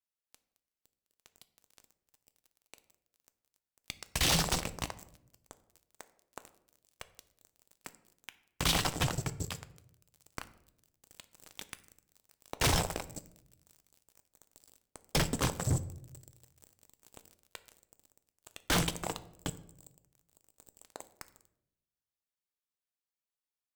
Repeatedly picking up small rocks and dropping them on a rock pile.
wheelbarrow, rocks, gravel